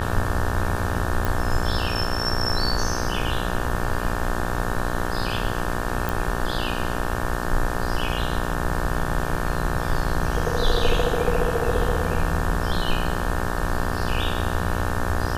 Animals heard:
American Robin, Black-throated Blue Warbler, Black-throated Green Warbler, Eastern Wood pewee, Pileated Woodpecker, Red-eyed Vireo